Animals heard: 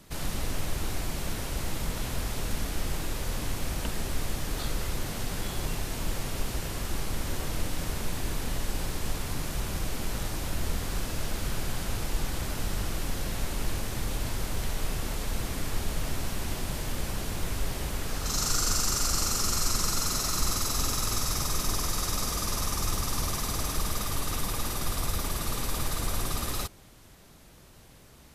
Red Squirrel